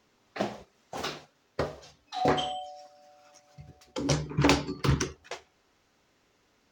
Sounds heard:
bell ringing, door open close, footsteps